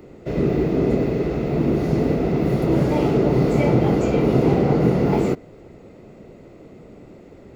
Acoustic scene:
subway